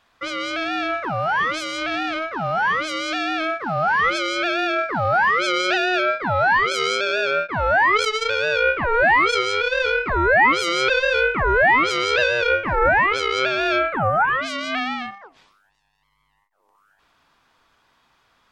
third, stuck with an alien,(small room)
3, homemadevocoder, vocodervice1